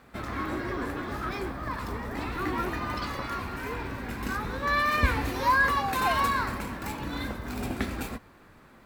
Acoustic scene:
park